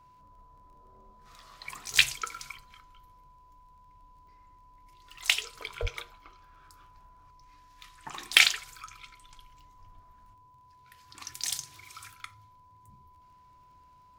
A series of lightly splashing water in my face. Starts with a small amount of water cupped in my hand and then applying it on my face over a sink. This was a single long clip with me refilling my hands but I chopped all that out leaving only the splashes for the most part